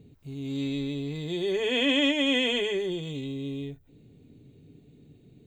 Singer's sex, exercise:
male, scales